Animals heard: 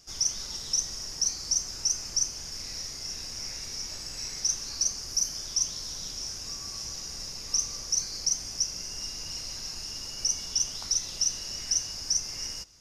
Black-faced Antthrush, Dusky-capped Greenlet, Gray Antbird, Hauxwell's Thrush, Screaming Piha, Thrush-like Wren